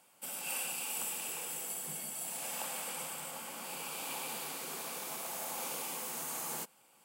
sample of pouring sugar from a cup into a bowl
ingredient, pouring, ingredients, subtle, cooking, bowl, kitchen, unprocessed, cup, sugar, sand